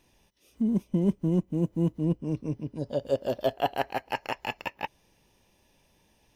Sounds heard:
laughter, human voice